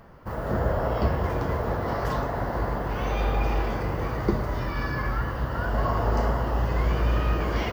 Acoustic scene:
residential area